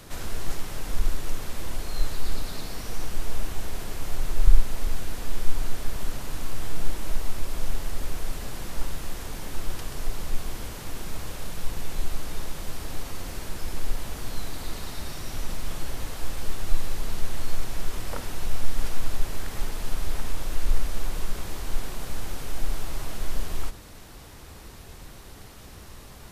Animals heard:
Black-throated Blue Warbler